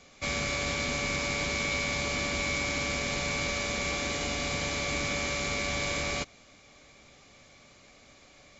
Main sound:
pump